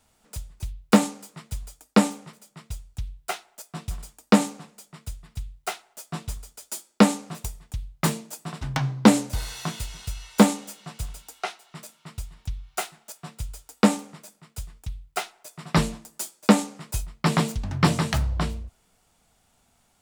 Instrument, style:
drum kit, latin